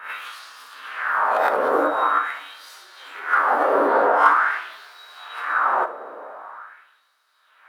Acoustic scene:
subway station